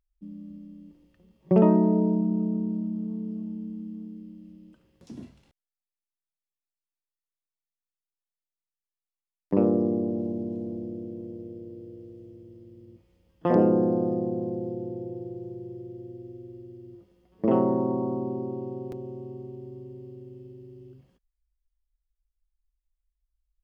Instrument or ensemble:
electric guitar